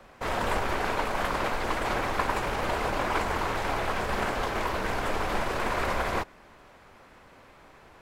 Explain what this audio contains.
Recording of small hail pellets outside my window. Recorded with a Sony PCM-D50 using the internal stereo mics.
Recorded in Vancouver, Canada.